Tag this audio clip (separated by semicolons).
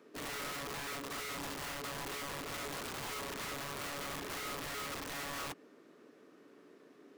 california; sherman-island